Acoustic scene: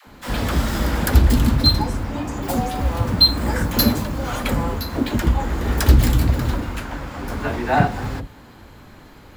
bus